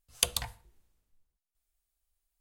Coathanger Clothes Hanger
Hanging some clothes into the wardrobe.
cloth, clothes, coat, Coathanger, Hanger, wardrobe